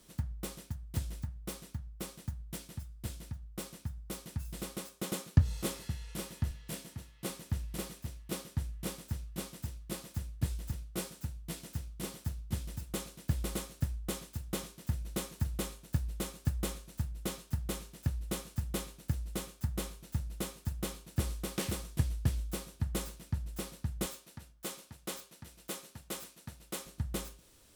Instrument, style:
drum kit, country